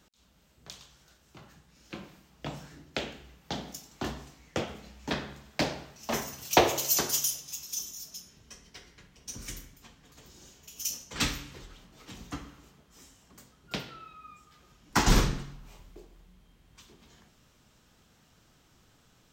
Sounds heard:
door open close, footsteps, keychain